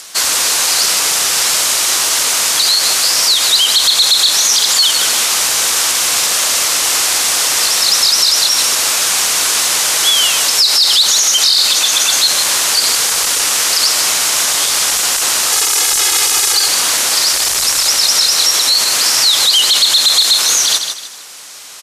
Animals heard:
Dusky Flycatcher, Fox Sparrow, MacGillivray's Warbler